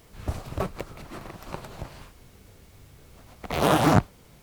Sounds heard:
zipper (clothing), domestic sounds and home sounds